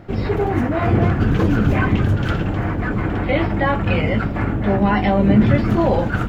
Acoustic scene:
bus